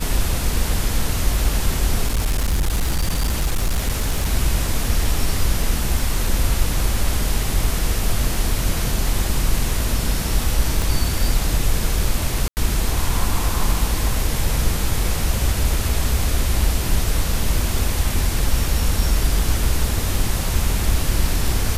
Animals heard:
Black-throated Green Warbler, Hairy Woodpecker